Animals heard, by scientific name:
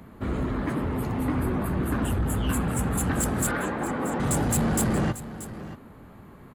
Yoyetta celis